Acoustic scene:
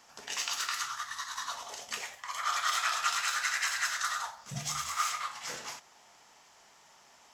restroom